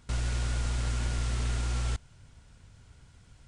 maybe 'thats it'
evp maker
maybe a voice saying
thats it?
I asked anyone to tap or flick my headphone microphone to get some noise audio but I so far found this in the playing back of the audio
possibly a response like
thats it? thats I have to do is tap or flick a microphone?
I'm not a ghost hunter I just test stuff in my room I guess for fun or just cause.
evp, response, thats